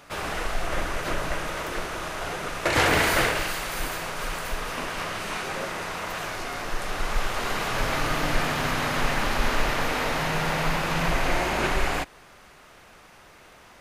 Camio escombraries
This sound was recorded with an Olympus WS-550M and it's the sound of the dustmans collecting the garbage in the street.
dustmans, street, truck